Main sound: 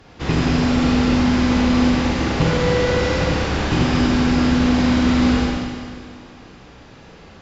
slide rail